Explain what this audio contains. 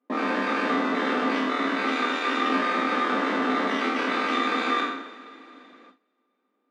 noise krazy synth riff
This krazy sound is made by LMMS only.
(osc-square, random arppeggiator play)
LMMS, noise, riff, TripleOSC